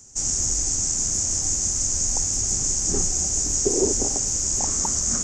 nibble bubbler
underwater, hydrophone, field-recording